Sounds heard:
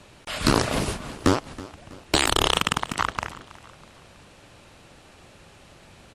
fart